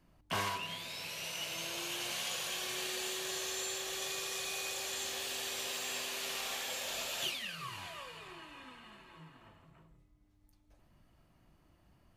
Long Saw
Circular saw starting up and stopping.
circular, industrial, machine, Saw